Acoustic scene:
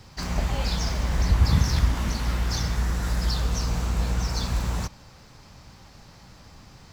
residential area